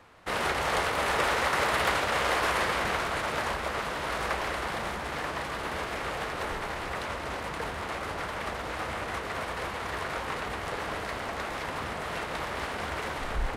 Rain-On-The-Roof
Recording of heavy rain and wind on a sheltered roof top.
Recorded using Zoom H1 V2 and edited in Audacity.
field-recording, rain, roof, top, weather, wind